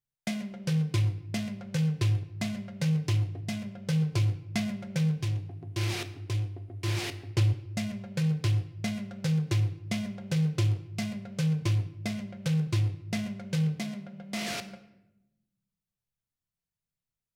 FAT SQUAD FULL LOOP
112, bass, bpm, cumbia, heavy, loop, moombahton